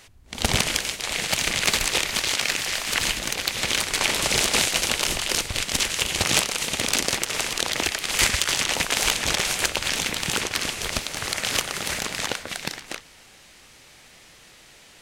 rustle.paper 2
recordings of various rustling sounds with a stereo Audio Technica 853A